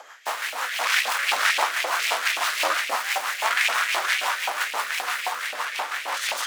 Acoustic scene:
subway station